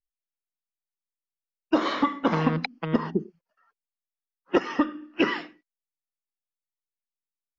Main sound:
cough